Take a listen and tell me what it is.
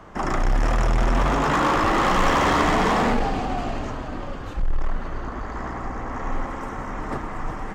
Bus starting engine and driving away.
bus, camera, engine, motor, movie, talk, truck